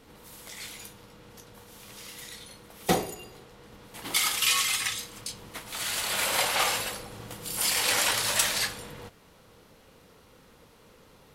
field recording of a dump truck compressing/destroying bulk trash in a desert street of a parisian suburb. wood breaking, glass breaking, impacts, glass being swept away, truck engine in the background. Recorded with a zoom h2n in X/Y stereo mode.